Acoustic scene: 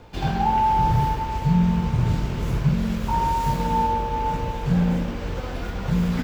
cafe